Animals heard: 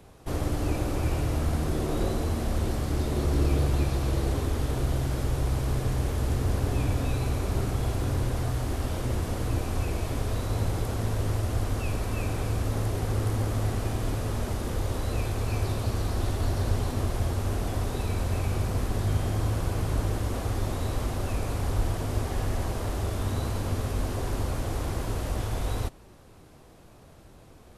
Tufted Titmouse